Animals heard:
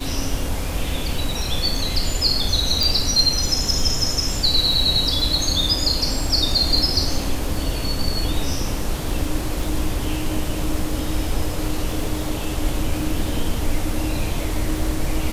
Black-throated Green Warbler, Red-eyed Vireo, Winter Wren